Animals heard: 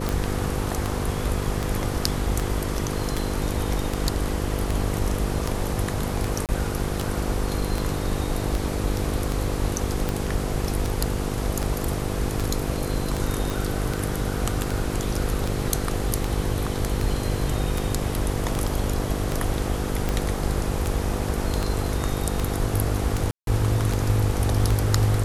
American Crow, Black-capped Chickadee